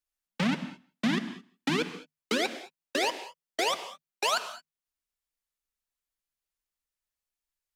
Done with a Synthesizer and some pitching